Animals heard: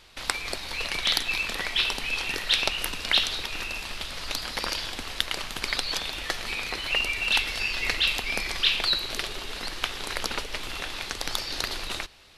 Hawaii Amakihi, Red-billed Leiothrix